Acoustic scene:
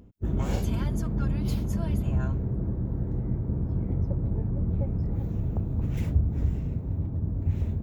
car